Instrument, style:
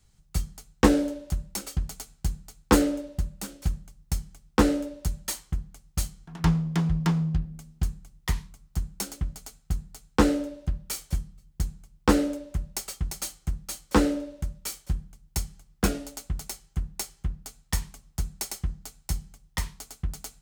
drum kit, reggae